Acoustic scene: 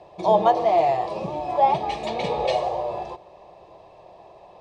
restaurant